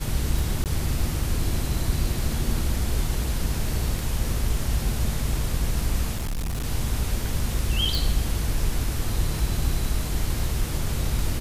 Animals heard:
Blue-headed Vireo, Winter Wren